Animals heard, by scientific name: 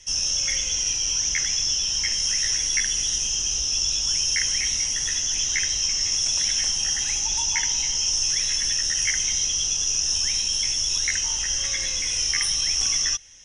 Leptodactylus fuscus, Physalaemus albonotatus, Pithecopus azureus, Scinax fuscovarius